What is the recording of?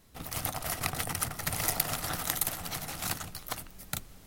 Short potpourris rustling sound made by stirring a bowl of it
rustle, potpourris, scrunch, crackle, crunch